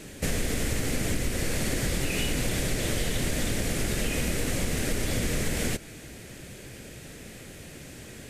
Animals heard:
Ovenbird, Red-eyed Vireo